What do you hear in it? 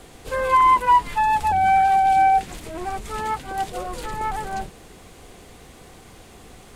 Street musician 1
Street musician play flute for money. Stream of people going past. Somebody lodge money.
Date: 2016.03.19
Recorder: TASCAM DR-40
ambience, atmosphere, field-recording, flute, money, music, musician, noise, people, soundscape, street